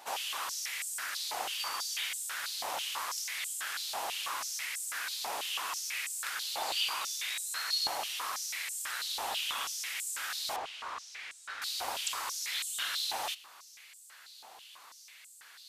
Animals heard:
Black-throated Green Warbler, Eastern Wood pewee, Red-eyed Vireo, Winter Wren